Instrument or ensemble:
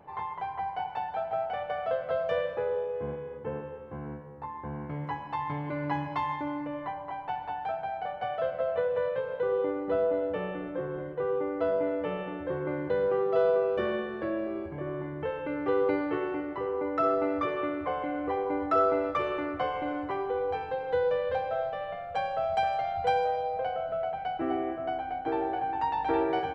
solo piano